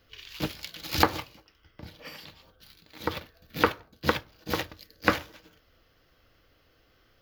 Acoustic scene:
kitchen